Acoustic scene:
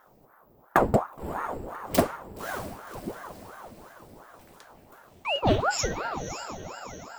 kitchen